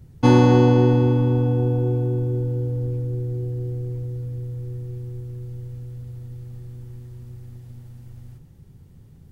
yamaha Bm
More chords recorded with Behringer B1 mic through UBBO2 in my noisy "dining room". File name indicates pitch and chord.
chord, minor, acoustic, guitar, yamaha, multisample